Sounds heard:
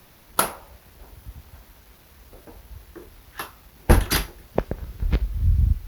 door open close, light switch